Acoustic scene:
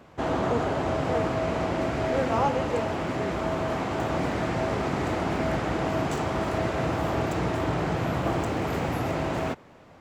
subway station